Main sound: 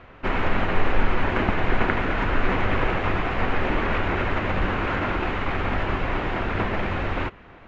rain